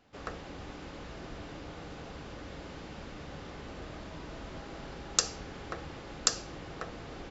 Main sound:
valve